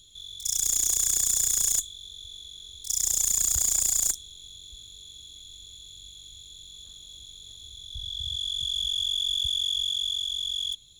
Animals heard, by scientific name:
Tettigonia cantans